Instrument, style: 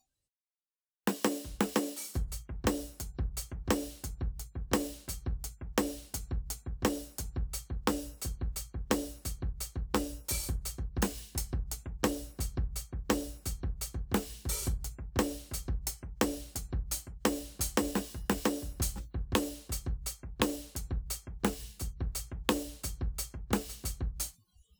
drum kit, rock